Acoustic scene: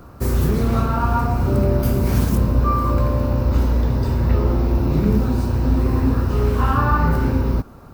cafe